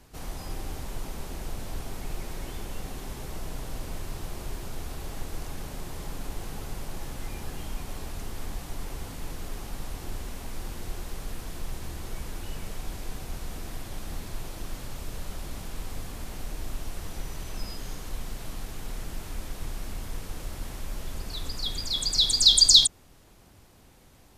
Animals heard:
Black-throated Green Warbler, Ovenbird, Swainson's Thrush